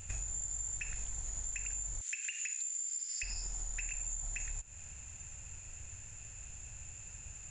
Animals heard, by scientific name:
Leptodactylus podicipinus